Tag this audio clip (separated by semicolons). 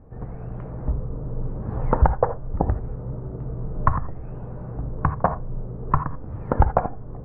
lower; lift; chair; office